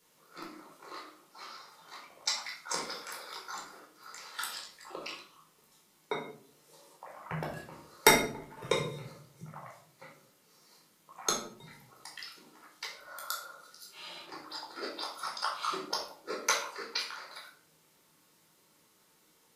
Recording of eating from a small bowl of cereal- done in three and a half minutes. Recorded with a 5th-gen iPod touch. Edited with Audacity.